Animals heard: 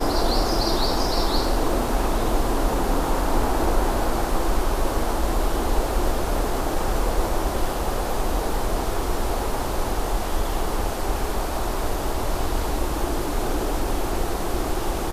Common Yellowthroat